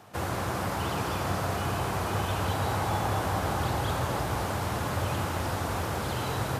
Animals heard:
Red-breasted Nuthatch, Red-eyed Vireo